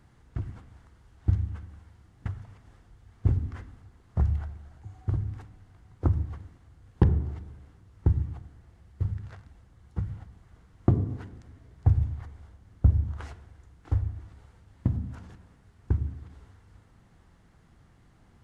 Walking Footsteps on Carpet
carpet, Footsteps, corridor, long, a